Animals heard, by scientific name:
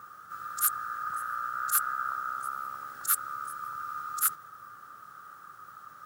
Eupholidoptera uvarovi